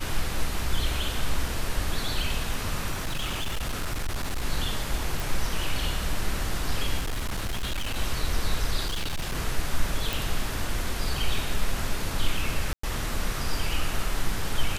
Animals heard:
Ovenbird, Red-eyed Vireo